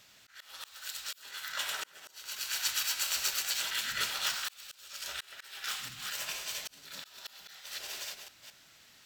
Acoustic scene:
restroom